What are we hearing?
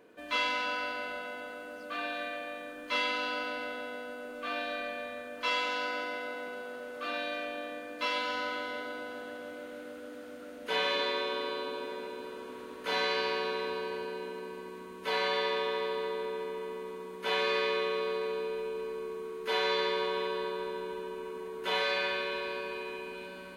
church clock striking
Church clock of Baiersbronn, a small town in the Black Forest region of southern Germany, striking nine o´clock. Lower frequences cut. OKM binaurals with preamp into Marantz PMD751.
time, church, bell, binaural, clock, strike